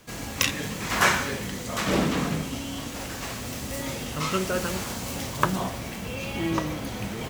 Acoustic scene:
restaurant